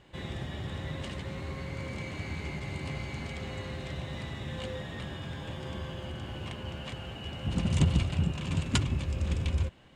Boeing 707 landing // laskeutuminen
American Airlines Boeing 707 landing to JFK. Recorded at the aircraft cabin
Laskeutuminen, jymähdys kiitoradalle, kolinoita, kuulutus, American Airlinesin Boeing 707 laskeutuu New Yorkiin JFK:n lentokentälle.
Date/aika: 30.1.1976